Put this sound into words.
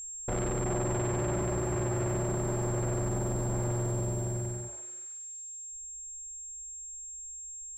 cello bell 3
Violoncello SFX Recorded
Cello, Bell, Violoncello, Hit, Cluster